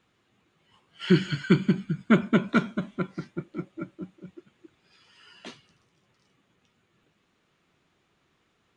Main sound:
laughter